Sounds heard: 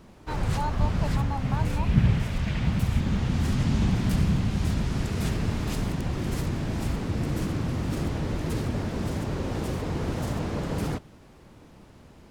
waves and surf, ocean, water